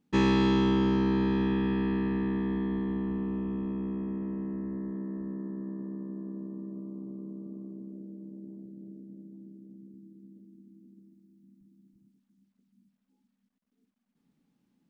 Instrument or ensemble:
harpsichord